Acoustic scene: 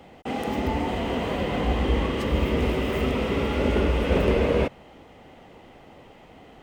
subway